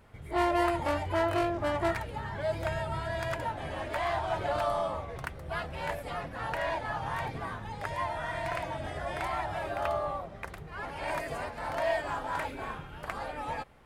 Trombón Homenaje Gabriel Garcia Marquez II
A lot of people singing in the funeral of Gabriel Garcia Marquez, Colombian Writer
Street-music, Funeral, Trumpet, Marquez, colombian, Ambiental, Party, Gabriel, Musician, Trombon, Music, Writer, Garcia